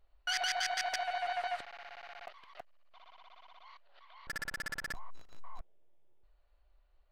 Mike Snue
these are some rEmixes of hello_flowers, the ones here are all the screaming pack hit with some major reverb
cut in audacity, tone and pitch taken down and multiplied compressed,
and run through D.blue Glitch, (mainly a stretcher a pass a crush and
then a gate etc.) There are also some pads made from Massive.